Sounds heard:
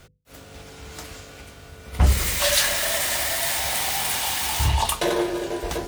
running water